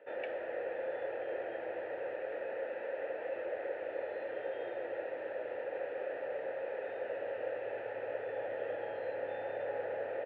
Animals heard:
Black-capped Chickadee